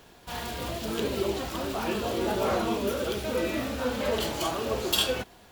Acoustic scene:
restaurant